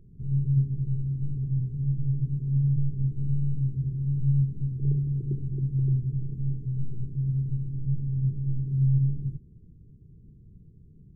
horror zone02
thrill, horror-fx, terrifying, horror, ghost, terror, horror-effects